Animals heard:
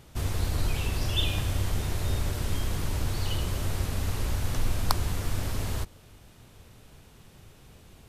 Hermit Thrush, Red-eyed Vireo